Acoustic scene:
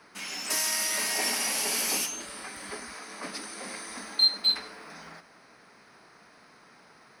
bus